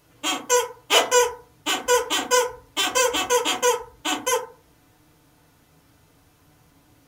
Squishy toy sound
A sound of a toy that can be squished many times
This sound should be funny for you
funny, squish, toy